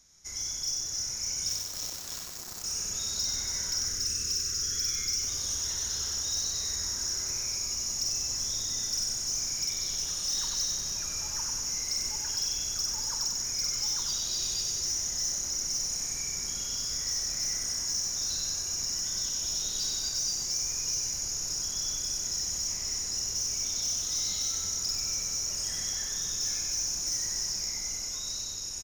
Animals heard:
Buff-throated Woodcreeper, Dusky-capped Greenlet, Fasciated Antshrike, Hauxwell's Thrush, Piratic Flycatcher, Pygmy Antwren, Thrush-like Wren, Undulated Tinamou